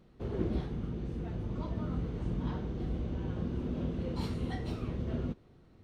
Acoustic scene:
subway